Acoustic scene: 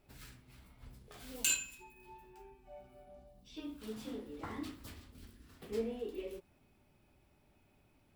elevator